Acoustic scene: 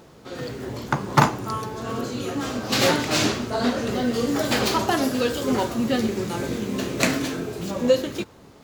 restaurant